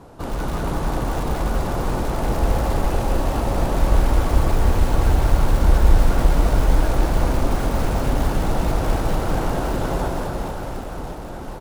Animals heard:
Canada Goose